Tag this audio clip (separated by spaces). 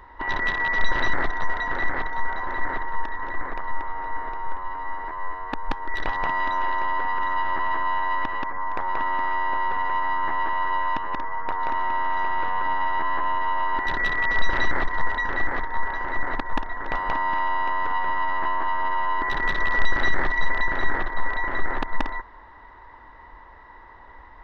electronic fubar noise processed